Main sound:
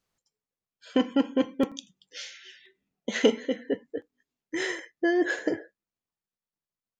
laughter